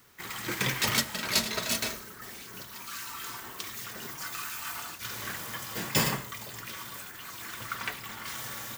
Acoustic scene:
kitchen